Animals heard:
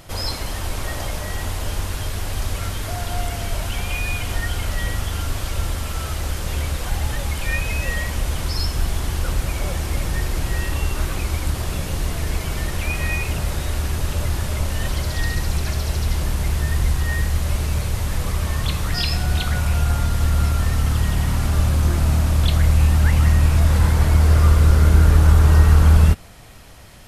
Blue-naped Mousebird, Gray-backed Camaroptera, Meyer's Parrot, Sulphur-breasted Bushshrike